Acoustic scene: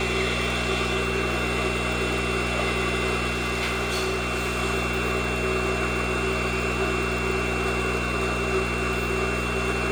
subway